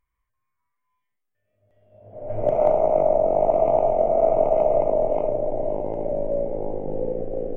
Demon Ghost Groaning 1
Sound of a ghost or demon groaning and moaning. This is a recording of me making a weird sound with my lips and then highly altering it by adding reverb, bass boost, and slowing it down among other things.
creepy, demon, devil, eerie, evil, ghost, ghostly, groan, growl, haunted, horror, howl, howling, moan, nightmare, paranormal, phantom, scary, sinister, snarl, specter, spectre, spooky